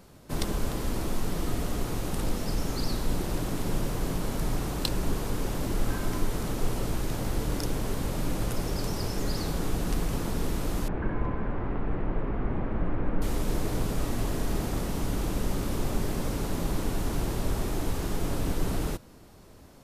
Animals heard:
Magnolia Warbler